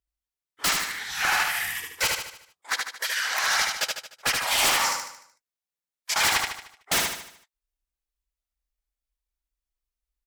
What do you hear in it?
189232 starvolt shuffling-2-rear (Live Volume)
concrete-scrapes, foot-scrapes, shoe-scuffs, shuffling